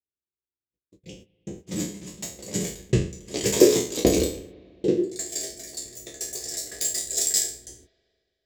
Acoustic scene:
kitchen